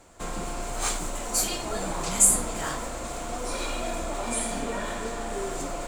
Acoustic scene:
subway